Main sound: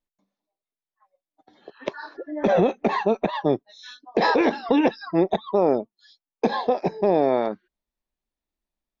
cough